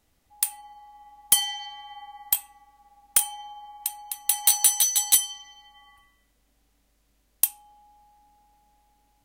MR Glass and Fingers
Several plings on a glass with the finger and with a spoon, filled with water on different levels.
Nice for percussions.
hit, water, glass, finger